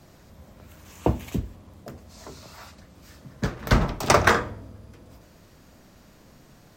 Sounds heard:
cutlery dishes, microwave